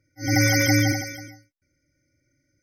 Sound effect for sci-fi browser game